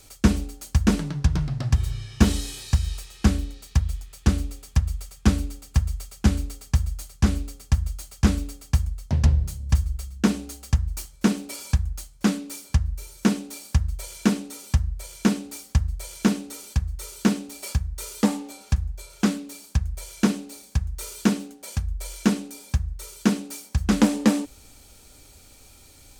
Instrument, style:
drum kit, dance